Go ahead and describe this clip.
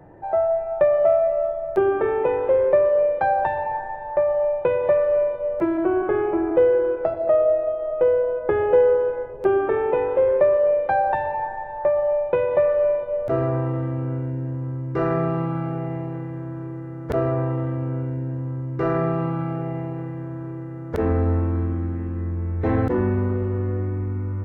Smooth Stuff04
B, Baroque, Classical, Gospel, Indie, Jazz, Melodic, New-Sound, Polyphonic, R, Rock